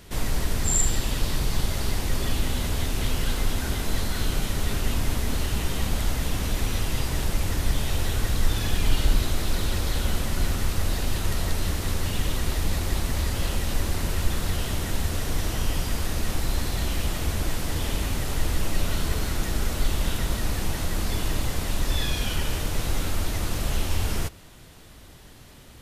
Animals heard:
Black-capped Chickadee, Blue Jay, Brown Creeper, Ovenbird, Unknown